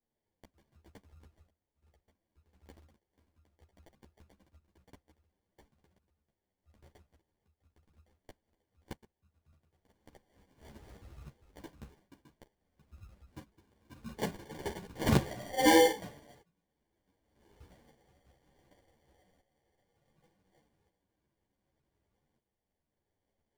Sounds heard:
keyboard typing, window open close